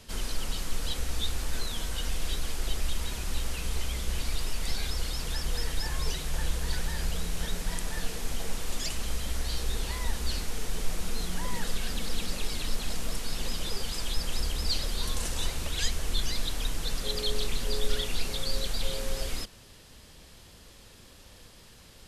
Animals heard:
Chinese Hwamei, Hawaii Amakihi, House Finch